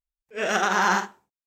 Sarcastic Cartoon Laughter
Weird laugh (cartoon style).
Cartoon, disgusting, laugh, laughter, nasty, sarcastic, voice, weird